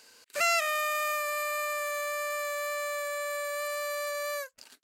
Party Pack, Horn Coil 01, Long, 01
Blowing a party horn with a plastic folding coil for a long time. A sound from one of my recent SFX libraries, "Party Pack".
An example of how you might credit is by putting this in the description/credits:
And for more awesome sounds, do please check out the full library or my SFX store.
The sound was recorded using a "Zoom H6 (XY) recorder" and "Rode NTG2" microphone on 7th June 2019.
trumpet, coil, blower, plastic, pack, horns, party, horn